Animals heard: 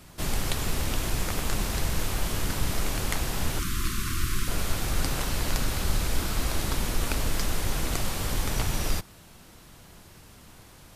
Black-throated Green Warbler